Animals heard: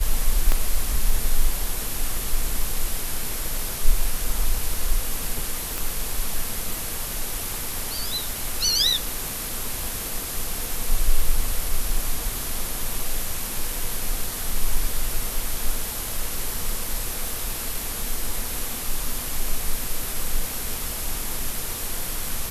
Hawaii Amakihi